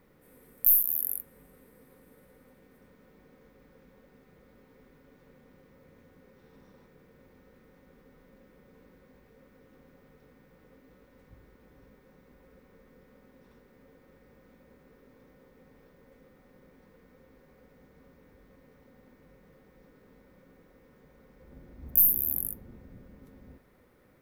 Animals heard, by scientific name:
Isophya longicaudata